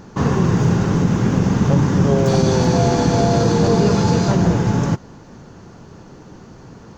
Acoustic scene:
subway